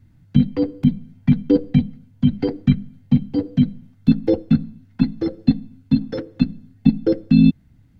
Zulu 65 G BUBBLE 01
Reggae rasta Roots
Reggae, Roots, rasta